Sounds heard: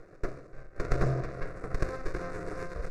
door open close, phone ringing